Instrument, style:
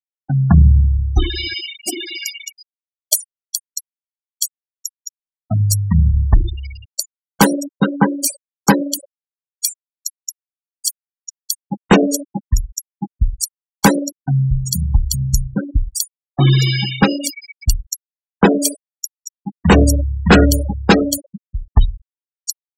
drum kit, jazz